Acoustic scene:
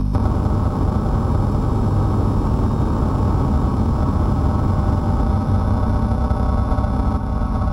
car